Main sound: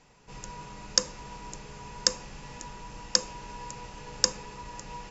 valve